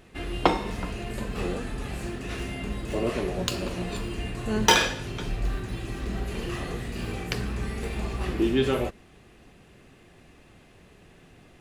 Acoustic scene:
restaurant